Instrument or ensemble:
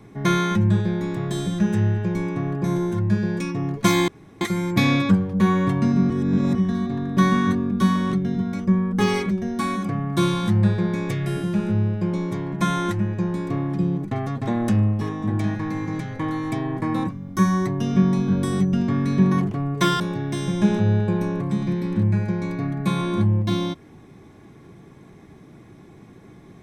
acoustic guitar